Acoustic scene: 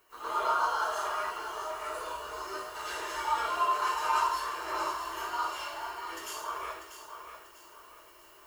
crowded indoor